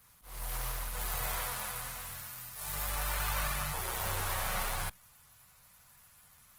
biggish saw synth d a b e 198 bpm